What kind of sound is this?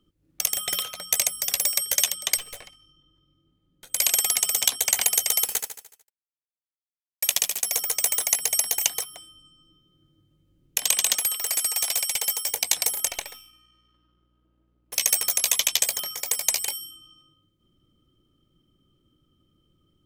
Nome da fonte sonora: Despertador .
Efeito sonoro gravado nos estúdios de áudio da Universidade Anhembi Morumbi para a disciplina "Captação e Edição de áudio" do cruso de Rádio, Televisão e internet pelos estudantes:Cecília Costa Danielle Badeca Geovana Roman Tarcisio Clementino Victor Augusto.
Trabalho orientado pelo Prof. Felipe Merker Castellani.
aum, despertado, rtv